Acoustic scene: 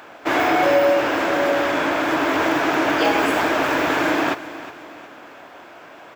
subway station